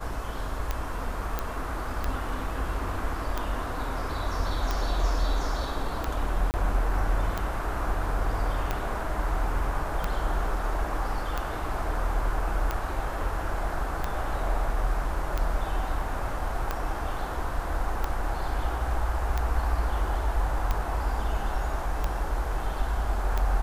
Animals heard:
Ovenbird, Red-eyed Vireo